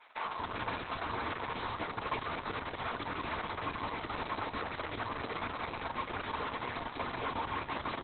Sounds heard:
engine